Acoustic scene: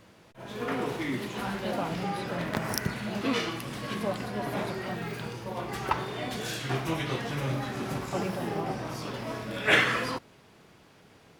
crowded indoor